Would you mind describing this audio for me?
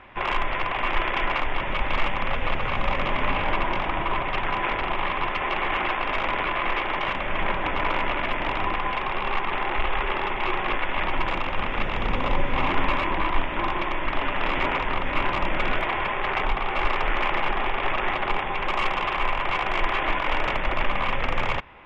This is a combination I put together for a nuclear holocaust themed sleep video I did that mostly features the sound of a Geiger counter, radio static, and wind. I tried to pull sounds together that gave a real post-apocalyptic ambience.